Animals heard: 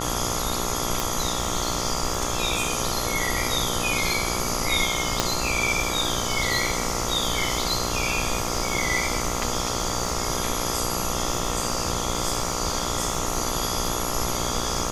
Hauxwell's Thrush